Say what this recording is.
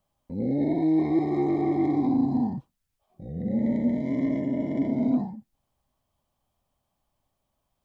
monster growl 2
animal, beast, beasts, big, creature, creatures, growl, growls, horror, monster, noises, roar, scary